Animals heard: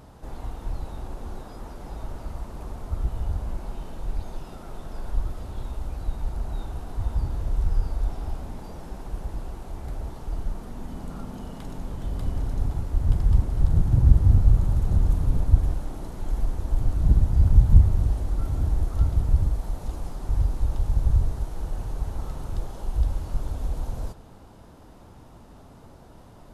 Canada Goose, Red-winged Blackbird